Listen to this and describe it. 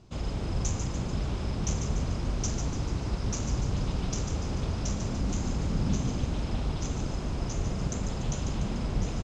An overlook above a tree-studded valley - evening falls
As I rounded the bend in the gravel road, the woods opened out and I found myself on an overlook above a beautiful tree-studded valley with a stream winding through the grass. As the valley grew darker, most of the birds stopped singing. Distant thrushes were still audible, perhaps from another meadow where the top of the sun was still visible above the hills.
Recording date: July 15, 2013, early evening.
ambiance, birds, crickets, evening, field-recording, nature, unedited, west-virginia